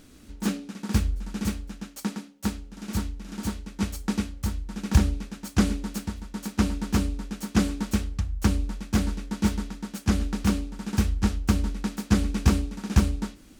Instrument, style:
drum kit, jazz